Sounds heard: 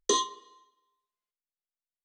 cowbell, bell